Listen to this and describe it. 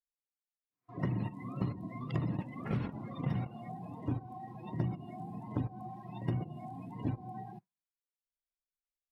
MITSUBISHI IMIEV electric car FRONT WIPERS ext
electric car FRONT WIPERS
WIPERS, FRONT